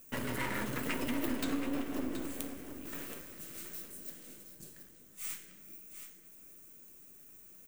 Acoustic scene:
elevator